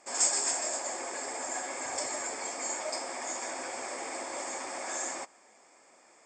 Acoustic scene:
bus